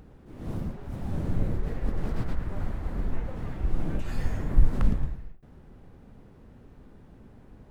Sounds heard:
wind